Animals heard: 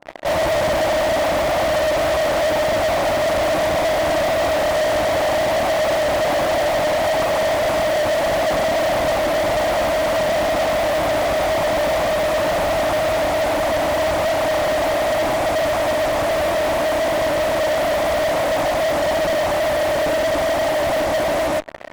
Red-winged Blackbird